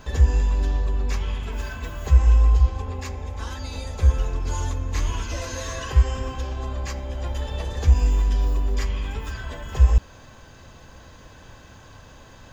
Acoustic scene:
car